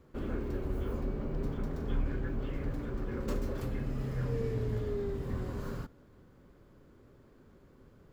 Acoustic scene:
bus